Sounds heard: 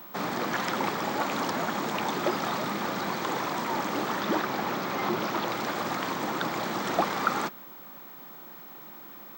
stream, water